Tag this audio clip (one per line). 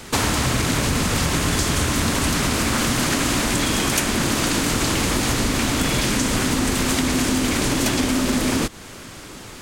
plane
summer
ambience
binaural
field-recording
Zoom
nature
weather
lavalieres
H1
rain